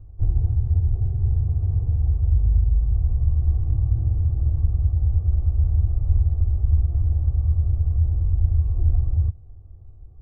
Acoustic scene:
bus